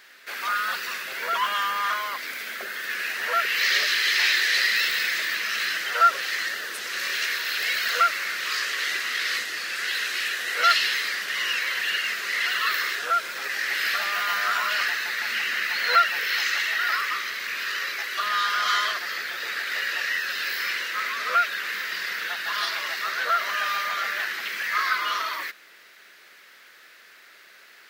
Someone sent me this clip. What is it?
Bowers Marsh SoundScape
Soundscape recorded at Bowers Marsh, Essex, UK in the early afternoon of 24/06/2022. Black-headed gulls can be heard throughout. Other birds include greylag goose, Canada goose and coot, plus some others.
This was a very windy day.
Recorded with a parabolic mic attached to a Zoom F6.
ambient, birds, nature, RSPB